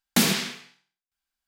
crap snare
loop beat drum